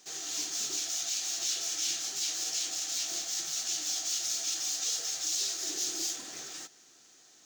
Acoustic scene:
restroom